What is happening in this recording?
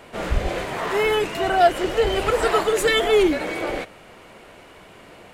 BLM 2 Protest Lisbon Portugal June 2020
Sounds from the Black Lives Matter protest in Lisbon June 2020.
Blacklivesmatter, Lisbon, Protest